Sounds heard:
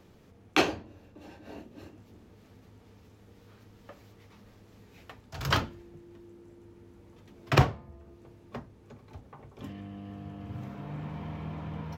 cutlery dishes, microwave